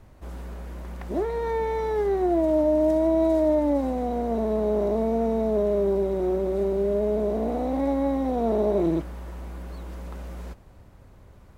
Funny Cat Always Grumpy Kitty
Over 4 minutes of continuous angry cat sounds, including growling, hissing, and a couple of snorts. Our cat is being handled very gently by my daughter, and as predicted, she expresses her displeasure with sitting on top of my daughter's lap - even when being rubbed.
If you use the sound, please be so kind as to send me a link of how it was used. I would love to see it.